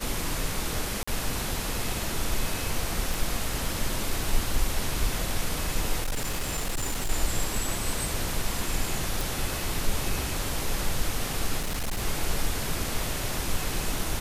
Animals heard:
Golden-crowned Kinglet, Red-breasted Nuthatch